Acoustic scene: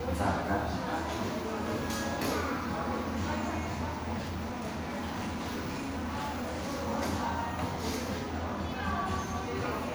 crowded indoor